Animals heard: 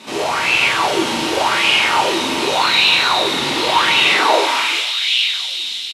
Red-winged Blackbird